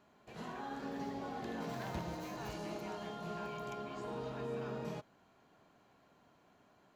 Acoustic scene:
cafe